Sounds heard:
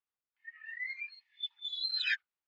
squeak, door, domestic sounds and home sounds